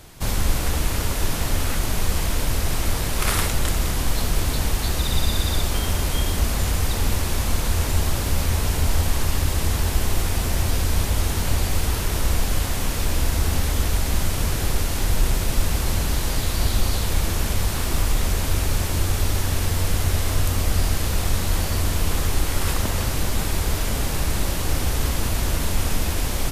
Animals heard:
Ovenbird, Song Sparrow